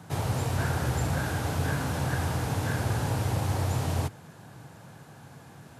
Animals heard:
American Crow, Black-capped Chickadee